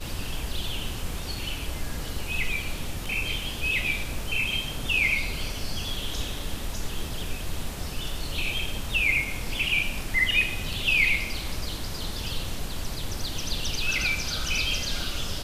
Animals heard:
American Crow, American Robin, Ovenbird